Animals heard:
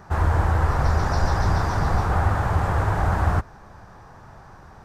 Swamp Sparrow